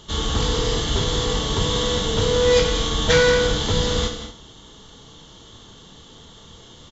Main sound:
slide rail